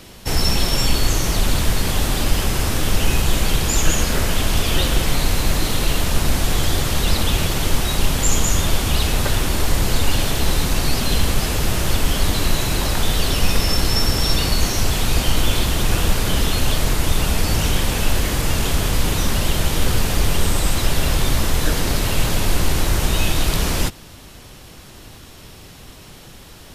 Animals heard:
Black-capped Chickadee, Black-throated Green Warbler, Brown Creeper, Eastern Wood pewee, Red-eyed Vireo, Winter Wren